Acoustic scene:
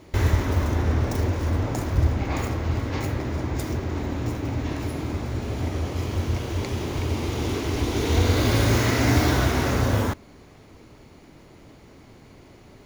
residential area